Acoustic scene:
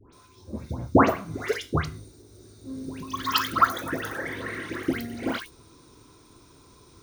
kitchen